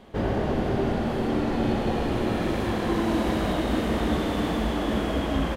metro arrival recorded at tetuan station in barcelona, with a special low frequency. recorded with an edirol, at 16 bits.
barcelona, metro, transport